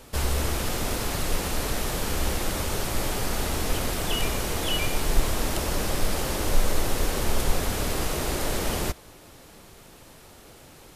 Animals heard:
American Robin